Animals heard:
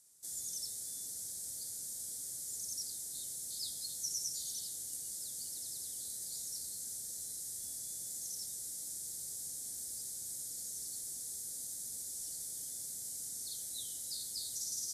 Dusky Flycatcher, Fox Sparrow, Mountain Chickadee, Western Tanager